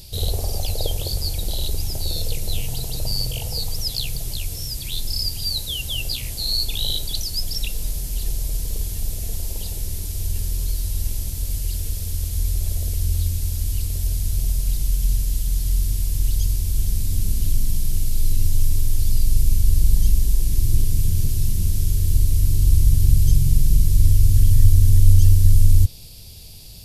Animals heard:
Eurasian Skylark, Hawaii Amakihi, House Finch